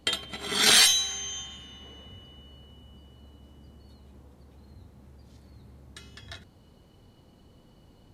Sword Slice 22
Twenty-second recording of sword in large enclosed space slicing through body or against another metal weapon.
movie, sword, sword-slash, foley, slice, slash